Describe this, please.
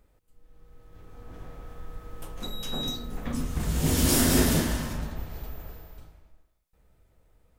An elevator opening its doors. Recorded with Zoom H4 and edited with Audacity.
field-recording, machine